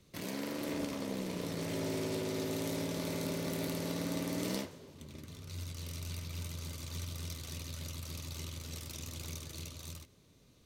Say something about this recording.
ferrari340america2
Late 50s Ferrari 340 America being revved. 4 litre v-12 engine. At Peter Markowski's RPM Motorsports garage in Vergennes, Vermont, circa 1997. Recorded with a Sony D8 DAT and Audio-Technica ATM10 condensor mic. The first car sound I ever recorded! What a fantastic car.
america, ferrari